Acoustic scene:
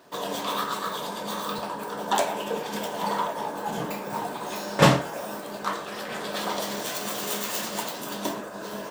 restroom